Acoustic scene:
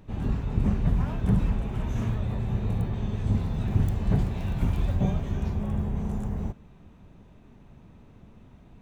bus